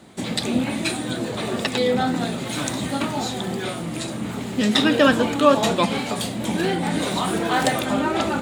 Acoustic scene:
crowded indoor